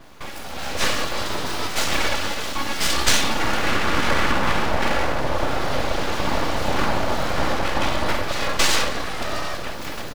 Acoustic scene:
restaurant